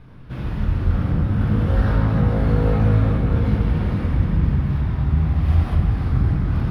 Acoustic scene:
residential area